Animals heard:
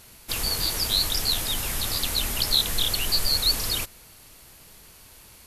Eurasian Skylark